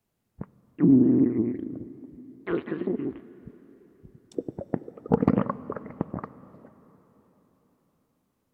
yet more stomach sounds
gas, noise